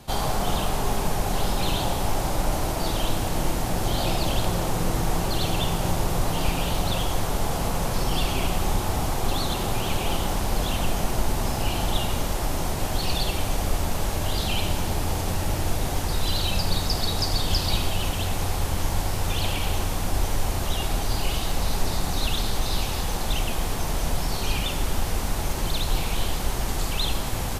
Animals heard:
Ovenbird, Red-eyed Vireo